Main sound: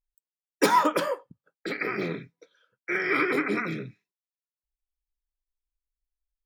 throat clearing